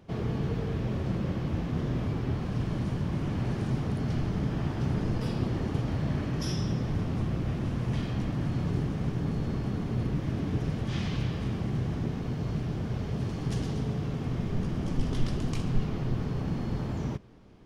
Ambi Empty Train Station
Ambiência captada no pátio vazio da Estação de trem de São Carlos.
ambience, train-station